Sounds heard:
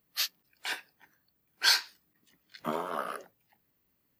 dog, domestic animals and pets, animal